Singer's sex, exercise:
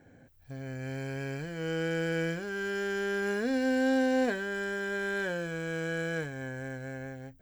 male, arpeggios